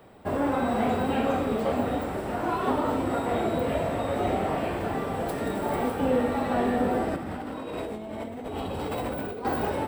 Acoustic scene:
subway station